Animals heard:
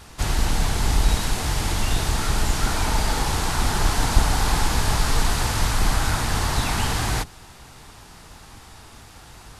Gray Catbird